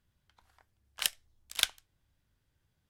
gun click1
recording of a bb pistol reloading- it may be useful to someone but it does have a certain 'plastic' quality to it.